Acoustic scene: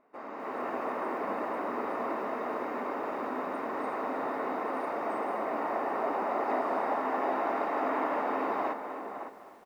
street